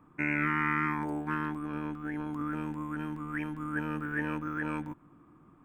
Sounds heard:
singing, human voice